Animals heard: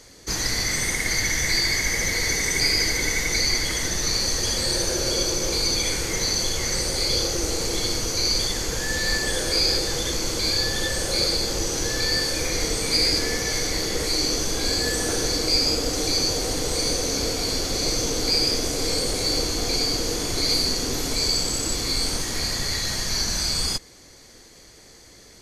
Amazonian Barred-Woodcreeper, Buff-throated Woodcreeper, Long-billed Woodcreeper, White-crested Spadebill